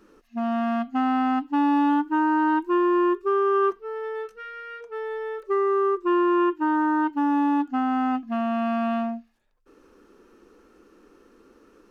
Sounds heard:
wind instrument and woodwind instrument, musical instrument, music